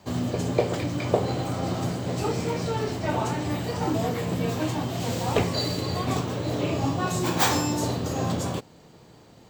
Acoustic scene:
restaurant